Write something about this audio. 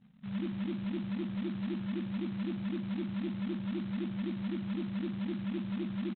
Sci Fi Machine 0
Repeat BMacZero's laser 100 time for create cool machine sound. Right track shift 0.009 sec forward.
ambience, macine, sci-fi, hum